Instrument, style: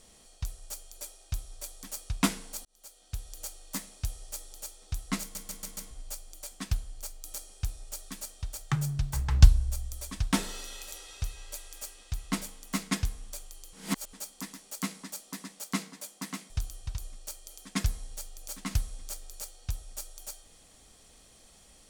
drum kit, jazz